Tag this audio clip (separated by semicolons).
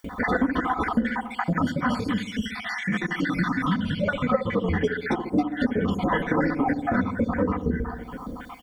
remix; glitch; sci-fi; trout; troutstrangler; weird; generic; strangler; santa; claus; santa-claus; holiday